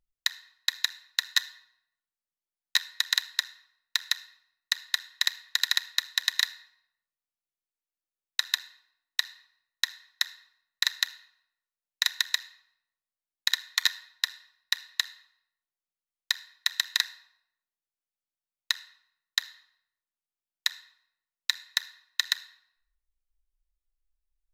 This is an edit of a recording of a real Geiger-Müller-counter, detecting normal background radiation. The reading of the Geiger-Müller-Counter was averaging at around 0,13 µS/hour (read: "micro-sieverts per hour"). The recording was then cut into eight equal-length parts and overlayed with itself, to create the sound the Geiger-Müller-counter would produce when reading 1 µS/h. This reading would still not be dangerous but concerning.
The recording was taken with two small-diaphragm condenser microphones in XY-configuration. The recorded signal was processed with a noise gate, to eliminate background hiss. No further processing was applied.